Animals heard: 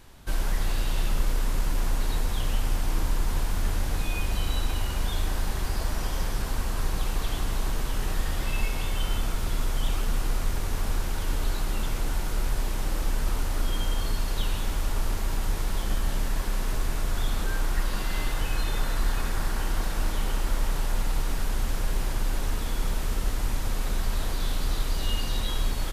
Blue-headed Vireo, Hermit Thrush, Northern Parula, Ovenbird, Red-winged Blackbird